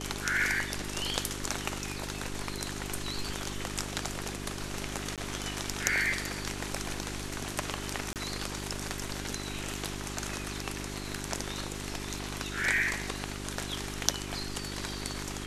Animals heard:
Omao, Warbling White-eye